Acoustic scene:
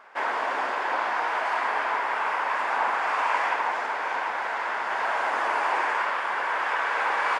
street